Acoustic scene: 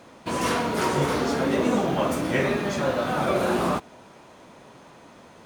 crowded indoor